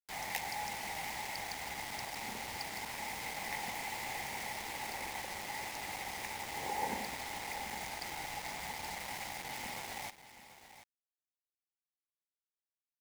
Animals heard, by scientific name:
Gryllus bimaculatus